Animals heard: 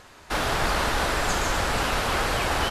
Rufous-capped Warbler